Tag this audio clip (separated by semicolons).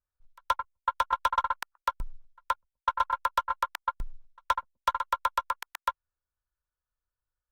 rhythmic; minimal